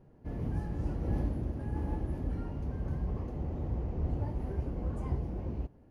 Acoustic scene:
subway